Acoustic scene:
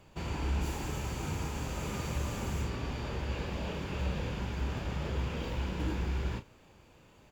subway